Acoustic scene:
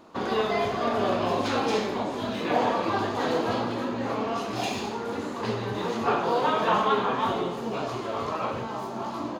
cafe